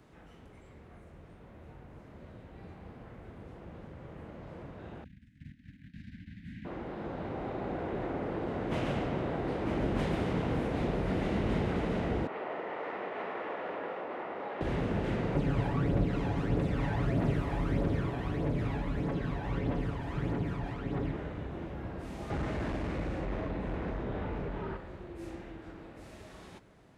Subway train arrival, doppler, doors opening, underground, ambience, pressure release